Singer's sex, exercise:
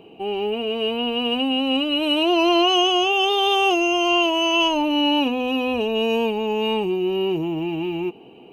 male, scales